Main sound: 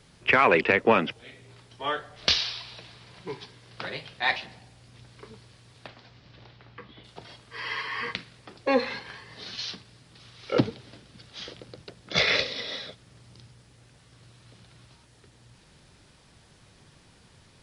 crying